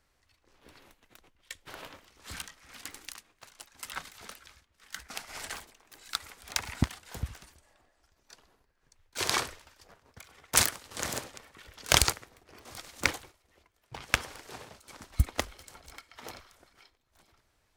footsteps heavy rubber boots forest breaking branches1
boots, branches, breaking, footsteps, forest, heavy, rubber